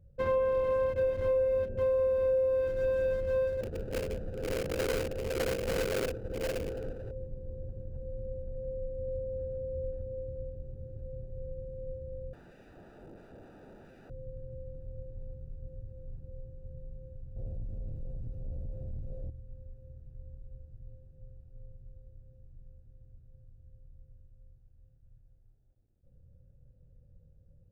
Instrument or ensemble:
grand piano